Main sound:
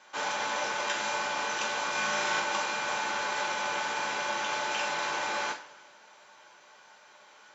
pump